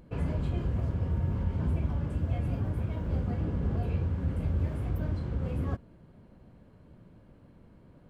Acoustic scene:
subway